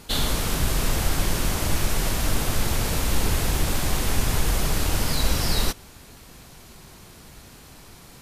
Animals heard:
Black-throated Blue Warbler, Ovenbird